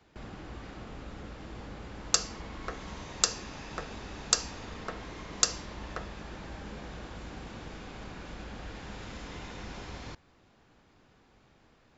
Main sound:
valve